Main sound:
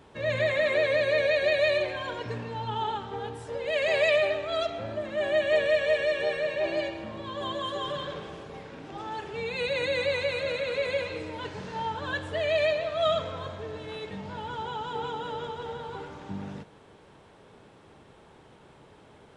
piano